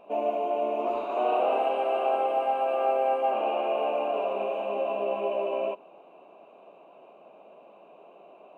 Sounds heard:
singing, musical instrument, human voice, music